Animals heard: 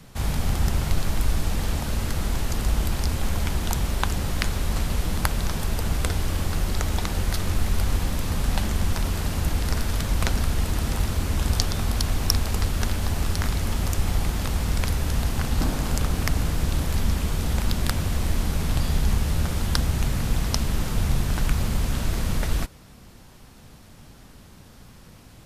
Yellow-bellied Flycatcher